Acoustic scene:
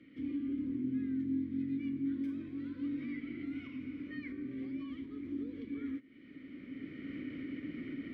park